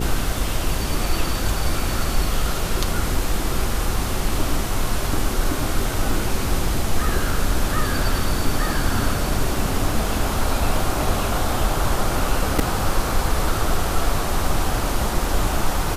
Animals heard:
American Crow, Dark-eyed Junco